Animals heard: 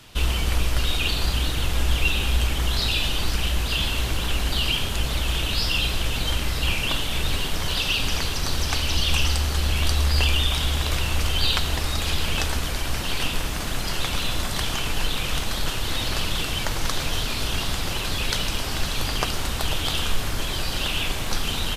Ovenbird, Red-eyed Vireo